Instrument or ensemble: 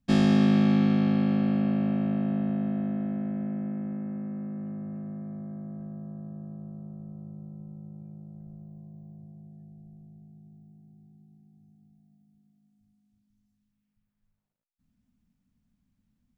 harpsichord